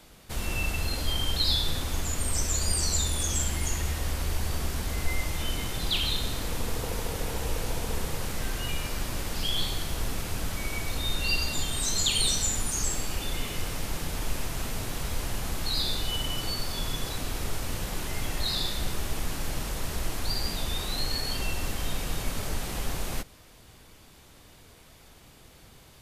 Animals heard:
Blackburnian Warbler, Blue-headed Vireo, Eastern Wood pewee, Hermit Thrush, Wood Thrush